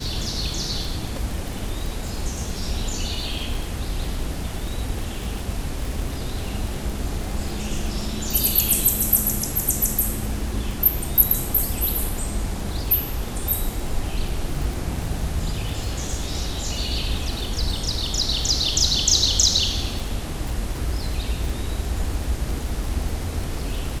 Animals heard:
Eastern Wood-Pewee, House Wren, Ovenbird, Red-eyed Vireo